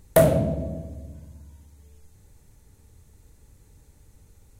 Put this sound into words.
Cork pop
cork plopp plop